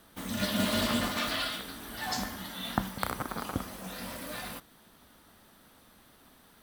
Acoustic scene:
restroom